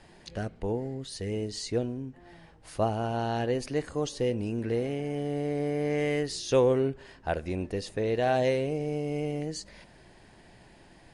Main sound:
singing